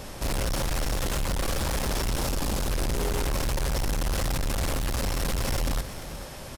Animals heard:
White-tipped Dove